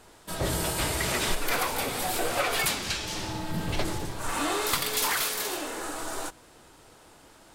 die cut
die, industrial, machine, factory, field-recording, metal, processing
field-recording, machine